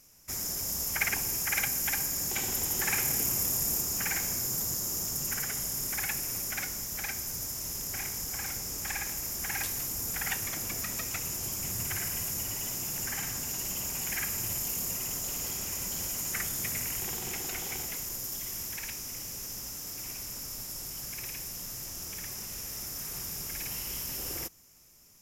Oakwood swamp autumn boardwalk ambiance SEPTEMBER 23 2022
Here is a recording taken from a boardwalk running through a swamp in Jackson county Illinois. Recorded on Friday September 23 2022 as the season of autumn begins to stir. By now the neo-tropical warblers and other migrants are gone. Leaving the woodpeckers and blue jays and crows. A reflective ambiance of a now dry swamp, slowing down awaiting the arrival of full-on autumn, then winter.
You hear the wind sifting through the branches of the oaks, and hickories and maples, the chattering of woodpeckers, and, since this is the time of year of the harvest, you hear the often dropping of acorns, and hickory nuts, and pieces of hickory nuts and acorns, as the squirrels 30 feet above the swamp get sloppy with their lunch.
Equipment: Zoom F4
Microphones: Neumann KM 184
Rode NT5
Sennheiser MKH 8070
Autumn, swamp, melancholy, nature